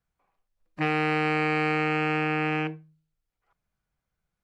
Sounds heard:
wind instrument and woodwind instrument, musical instrument, music